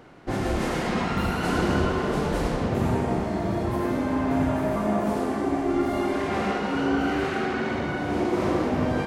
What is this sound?
Tuning at Couch
Tuning from two bands rehearsing at the Couch building, which hosts the School of Music at Georgia Tech, Atlanta, GA, USA. Recorded from the corridor of the second floor while two bands in two different rooms are rehearsing with their doors open. Recorded on November 3, 2016, with a Zoom H1 Handy Recorder.
dissonance, field-recording